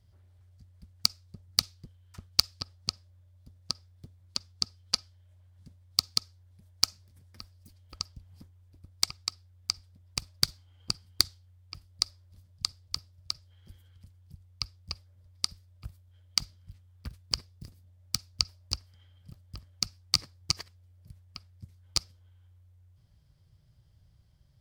Tapping mini-mag flashlight on palm and fingers
Tapping a mini-mag flashlight into my palm and fingers
Tapping, hand, palm